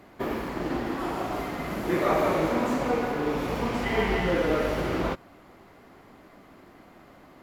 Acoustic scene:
subway station